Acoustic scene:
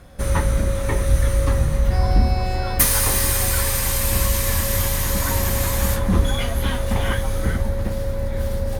bus